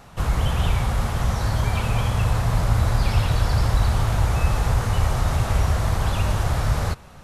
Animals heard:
Common Yellowthroat, Gray Catbird, Red-eyed Vireo